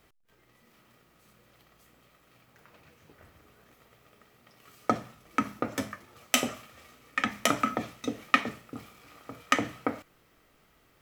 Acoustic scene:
kitchen